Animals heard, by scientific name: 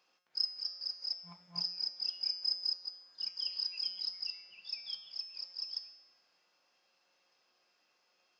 Gryllus campestris